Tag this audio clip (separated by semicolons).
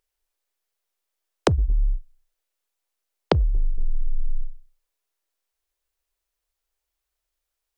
kick; C5; bass